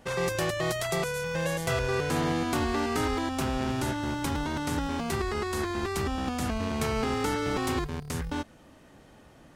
Tiny Chiptune
A short tune i made in LMMS using FreeBoy, Nescaline and some of the preset drumsamples. Almost Loopable.
Music, LMMS, Gaming, Melody, Tune, Sample, Games, Chiptune, Retro